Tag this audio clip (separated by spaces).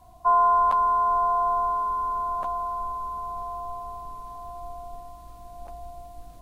bells chimes decca-tree music orchestra sample